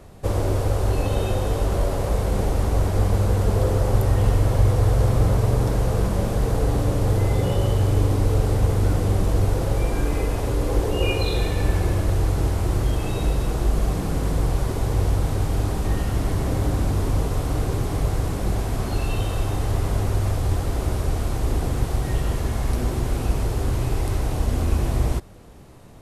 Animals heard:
Wood Thrush